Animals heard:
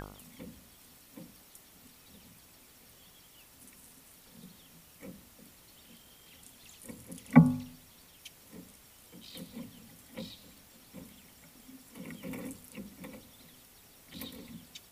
Fork-tailed Drongo